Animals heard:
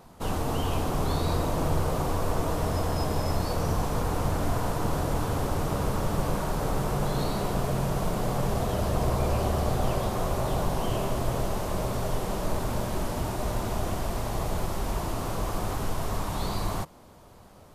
Black-throated Green Warbler, Hermit Thrush, Scarlet Tanager